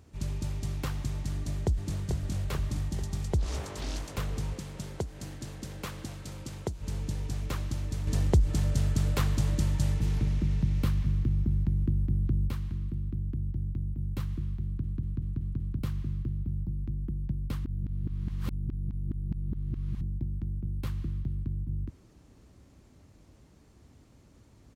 Action Background Music
Track: 46
Genre: Action
Trying new composition
background, bass, brass, dubstep, loop, music, rhythm, trance, trap